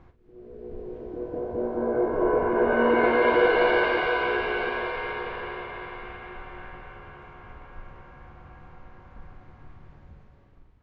Suspended Cymbal Roll